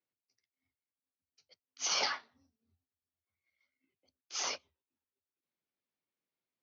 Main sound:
sneeze